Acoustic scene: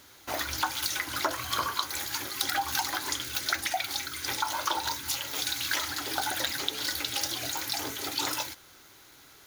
kitchen